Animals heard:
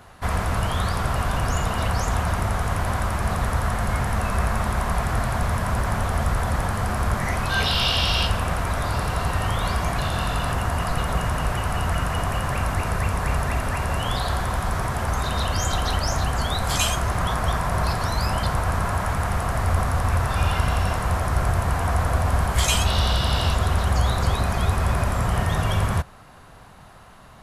American Goldfinch, Common Grackle, Northern Cardinal, Red-winged Blackbird